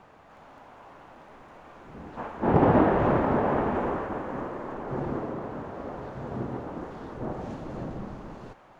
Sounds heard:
thunder, rain, water, thunderstorm